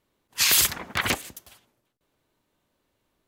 Book page change 1 1
Some foleys for you :)
page, turn, flip, paper, movement, change, sheet, book